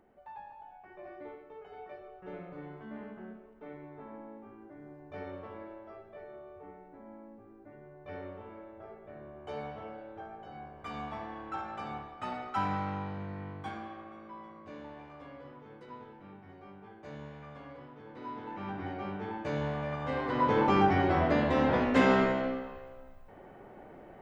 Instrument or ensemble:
solo piano